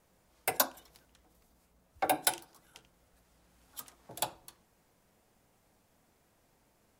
hanging up your clothes
class, sound, intermediate